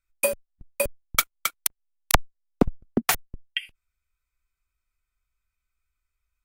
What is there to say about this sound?
jigsaw beats
mish mash mix of hard percussive sounds generated with NI software
beat, bump, drum, static